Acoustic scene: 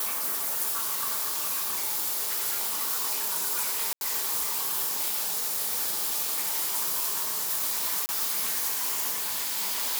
restroom